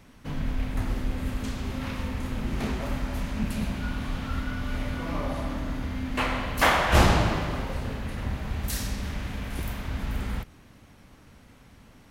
Hardware store car-park. (3rd file).
I made this recording in the underground car-park of a big hardware store.
Here, one can hear some cars parking and passing by slowly, people opening and closing car-doors, and some voices.
Recorded in July 2020 with an Olympus LS-P4 (internal microphones, TRESMIC system on).
Fade in/out and high pass filter at 140Hz -6dB/oct applied in audacity.